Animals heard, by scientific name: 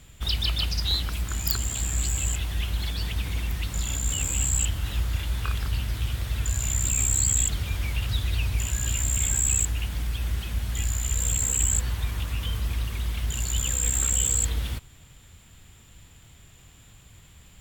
Pteronemobius heydenii